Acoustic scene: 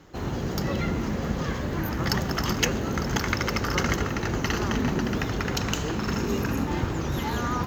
park